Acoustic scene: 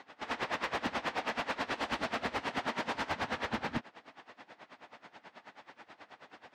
street